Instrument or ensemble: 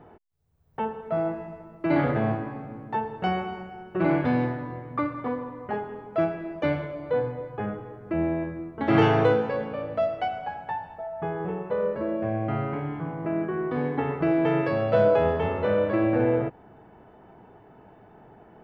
solo piano